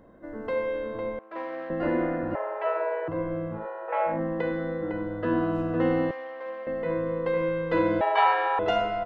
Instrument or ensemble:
solo piano